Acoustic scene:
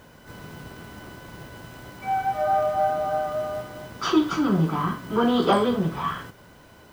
elevator